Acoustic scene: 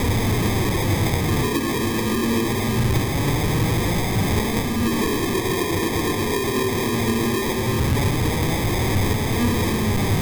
restroom